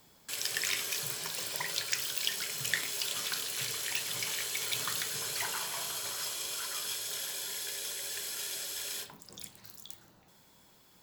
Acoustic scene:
restroom